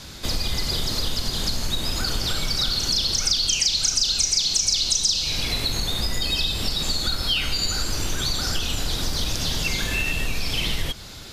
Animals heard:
American Crow, Ovenbird, Red-eyed Vireo, Rose-breasted Grosbeak, Winter Wren, Wood Thrush